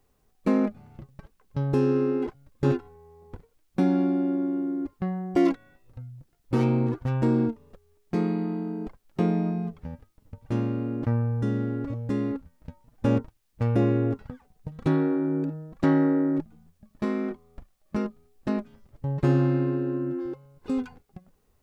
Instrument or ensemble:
acoustic guitar